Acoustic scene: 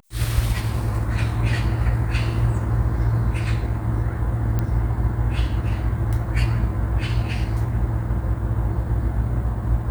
park